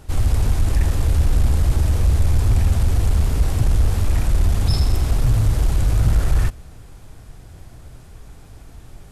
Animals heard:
Hairy Woodpecker